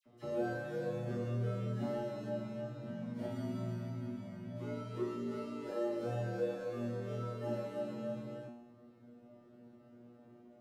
Same Sequence Different Nord Lead settings